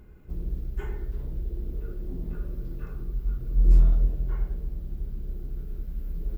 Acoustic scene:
elevator